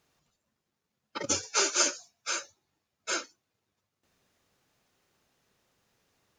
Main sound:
sniff